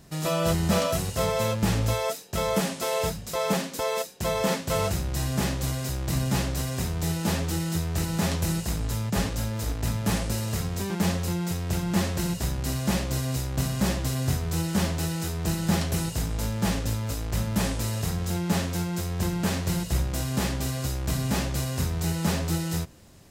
This sound was recorded December 11, 2013, using an Alesis QS8, a Roland 550W Keyboard Amp, the DM1 App for the iPad 2, an M-Audio PreAmp, and MultiTrack Recording Software: Sonar 6 Studio.